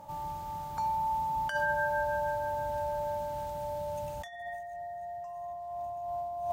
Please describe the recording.
Just some pretty wind chimes.